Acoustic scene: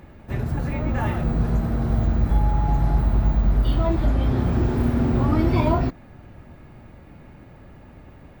bus